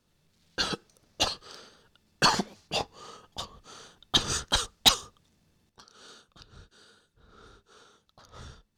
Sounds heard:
human voice, cough, respiratory sounds